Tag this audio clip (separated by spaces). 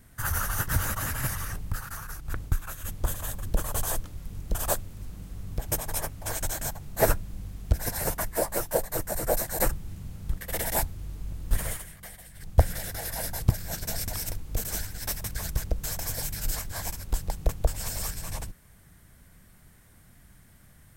close detail draw drawing effect fast marker notebook paper pen pencil scratch scribble slow sound student up words write writing